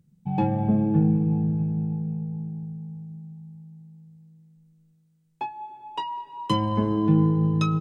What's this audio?
relaxation music #21
Relaxation Music for multiple purposes created by using a synthesizer and recorded with Magix studio.
harp, meditation, relaxing